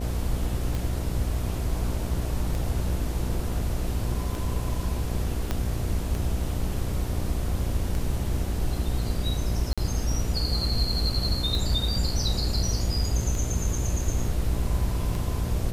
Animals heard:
Hairy Woodpecker, Winter Wren